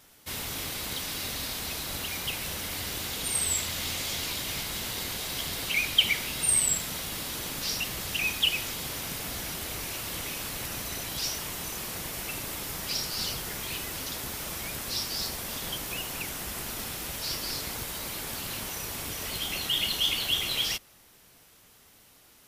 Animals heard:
African Paradise-Flycatcher, Common Bulbul